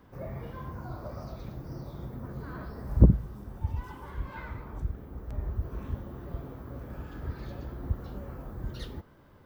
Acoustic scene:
residential area